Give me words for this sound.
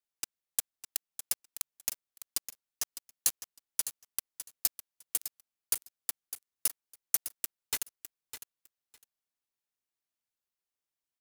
METAL SFX & FOLEY, iregulare and faster Light metal taps and rattles
Some metal based sounds that we have recorded in the Digital Mixes studio in North Thailand that we are preparing for our sound database but thought we would share them with everyone. Hope you like them and find them useful.
rattle, Ed, Alex, tap, Mixes, Sheffield, Digital, Boyesen, metal, scrape